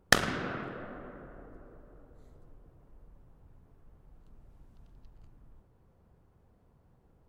Balloon burst under brick arch
A balloon burst under a brick arch in Castlefield, Manchester. Balloon 2
arch, balloon, brick, field-recording, railway, reverberance